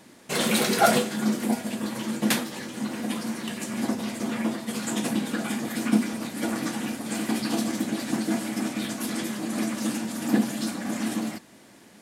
Pee, flush, handwash
Me peeing, flushing the toilet and washing my hands
Recorded on an iPhone 4S with a Tascam iM2 Mic using Audioshare App